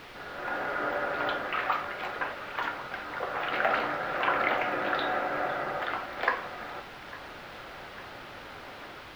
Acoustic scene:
restroom